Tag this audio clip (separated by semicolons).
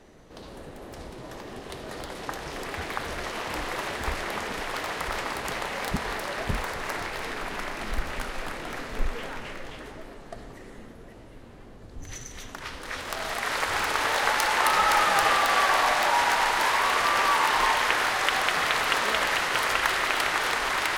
applause; audience; cheer; cheers; clap; crowd; foley; loud; people; performance; polite; show; theater